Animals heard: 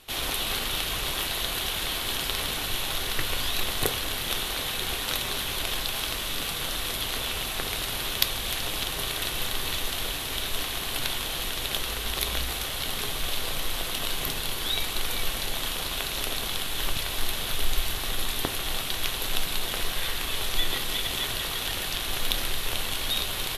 Erckel's Francolin, Hawaii Amakihi